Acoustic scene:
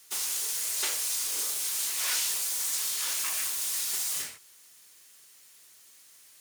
restroom